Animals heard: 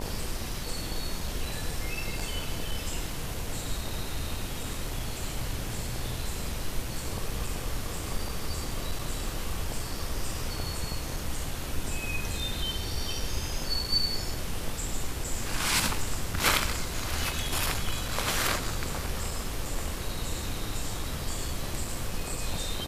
Black-throated Green Warbler, Eastern Chipmunk, Hermit Thrush, Red-eyed Vireo, Winter Wren, Yellow-bellied Sapsucker